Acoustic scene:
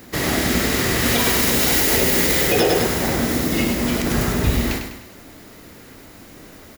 restaurant